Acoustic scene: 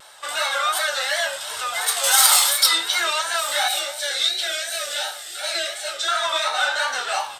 crowded indoor